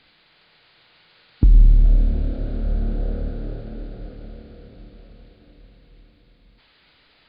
Dark Cinematic Intro 01
Dark Cinematic Intro.
Nothing else to add..
Ambient, Bass, Cello, Cinematic, Creepy, Dark, Film, Game, Indie, Intro, Movie